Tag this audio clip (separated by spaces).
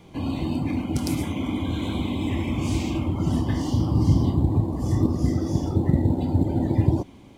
boiling water kitchen kettle